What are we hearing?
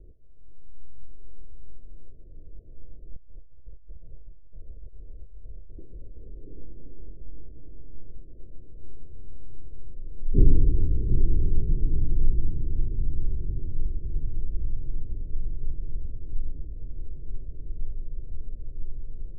Check out candyapple's a.k.a. Ladybug's game " To: You " HERE!!
For best experience, make sure you:
* Don't look at the sound waves (the sound display) at all!
* Is in a pitch-black, closed room.
* For ultra feeling, turn up the volume to 100% and set the bass to maximum if you have good speakers! Otherwise put on headphones with volume 100% (which should be high but normal gaming volume).
* Immerse yourself.
Space Atmosphere 01 Remastered
This sound can for example be used in action role-playing open world games, for example if the player is wandering in a wasteland at night - you name it!
If you enjoyed the sound, please STAR, COMMENT, SPREAD THE WORD!🗣 It really helps!
More content Otw!
space, atmosphere, ambiance, mystery, movie, mysterious, universe, creepy, ambient, cosmos, ambience, game